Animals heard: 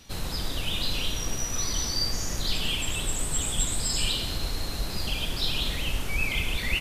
Black-and-white Warbler, Black-throated Green Warbler, Dark-eyed Junco, Red-eyed Vireo, Rose-breasted Grosbeak